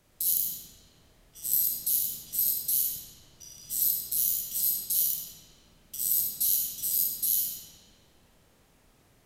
Office staple remover raw sample (zoom h2n)
Sound produced by common office staple remover captured raw with Zoom H2n.
mechanical, pivot, spring, staple, staple-remover